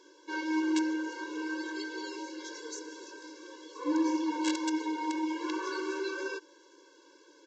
Israel sanctum sepulchrum adhan
Azan (Muslim call to prayer) is heard in the square in front of the Holy Sepulcher in the Old City of Jerusalem.
Recorded: 17-06-2013.
Format: Mono.
Device: Galaxy Nexus
Posted with permission
Denis-Nelubin, Holy-Sepulcher, muslim, Israel, azan, Jerusalem